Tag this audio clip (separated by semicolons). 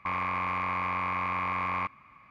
analog; micromoog; moog; noise; oscillator; raw; synth; wave; waveshape